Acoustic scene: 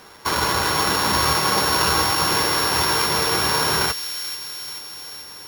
restroom